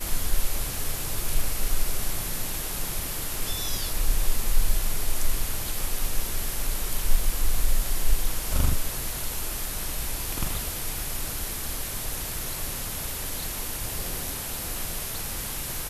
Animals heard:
Hawaii Amakihi, House Finch